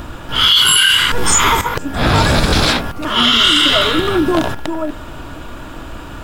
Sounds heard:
breathing, respiratory sounds